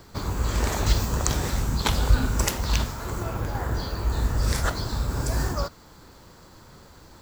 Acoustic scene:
park